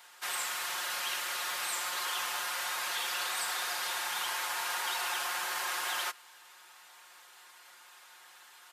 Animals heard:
Ovenbird, Red-eyed Vireo